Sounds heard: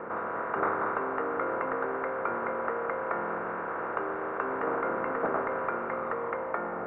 phone ringing, vacuum cleaner